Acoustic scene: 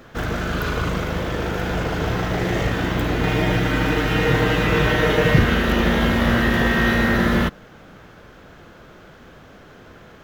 residential area